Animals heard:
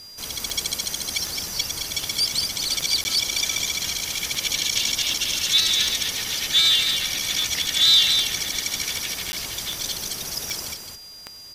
Egyptian Goose